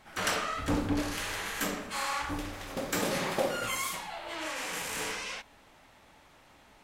WOOD DOOR 3
slam, door, shut